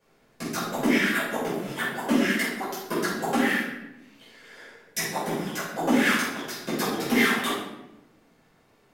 Beatboxing beats and SFX to pull from - all done with my vocals, no processing.
bass, beat, beatbox, beatboxing, chanting, detroit, drum, drumset, echo, fast, hi-hat, hiphop, human, loop, looping, loops, male, man, SFX, snare, strange, tribal, tribalchanting, weird